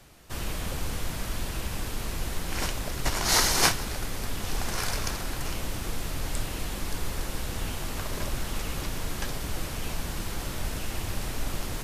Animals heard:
Red-eyed Vireo